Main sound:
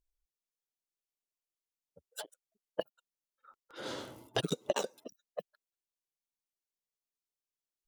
cough